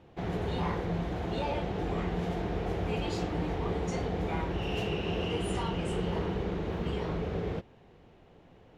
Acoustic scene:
subway